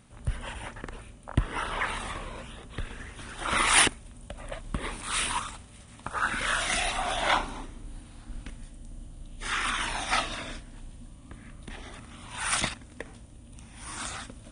This is the lil' Wifey lathe & plastering the walls, or mixing creams, or ice skating...😁